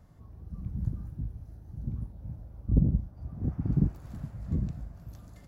Wind blowing through vineyard wires. Whine ...geddit?
energy, windy, blow, wire, howling, Wind, vineyard, outdoors